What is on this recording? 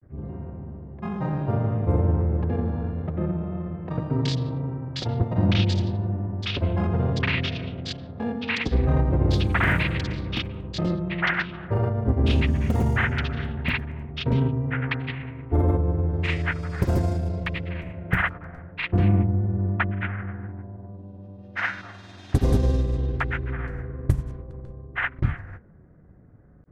Chill Lofi piano music
An experimental Lofi piece written by me and ChatGPT. I mostly did the drum work and the mixing while ChatGPT did the piano. This song is scanned and no match was found so working with ChatGPT was certainly interesting!
Made with FL studio 21.
Chill, loop, piano, drum-loop, chords, rhythm, drums, Lofi, 70-bpm, beat